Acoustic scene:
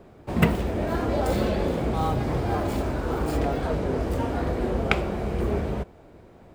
subway station